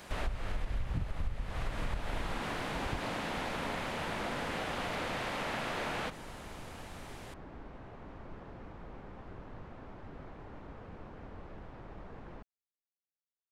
Park Walk
Walking with my Zoom H4n between a river and a stream on a Spring morning in June.
birds, field-recording, walk, river, forest, nature